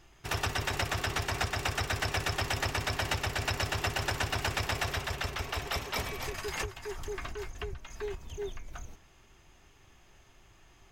Indian Auto rickshaw, start leave and approach
sound, soundeffect, foley, Location, sfx